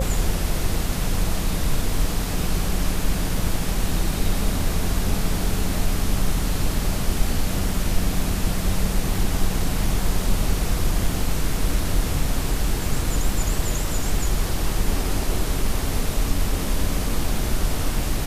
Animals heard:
Black-and-white Warbler, Winter Wren